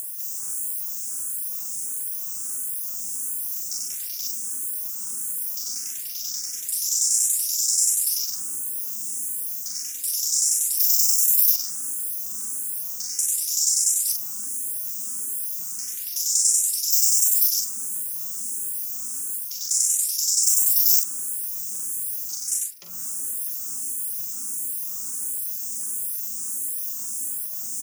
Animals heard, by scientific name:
Chorthippus biguttulus